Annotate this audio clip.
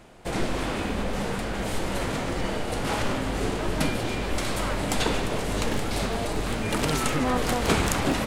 Atmosphere in the shop (Ikea) in the Omsk. Walking through the shop. Peoples talks.
-05:30 Audio announcing in Russian language about buying.
Recorder: Tascam DR-40.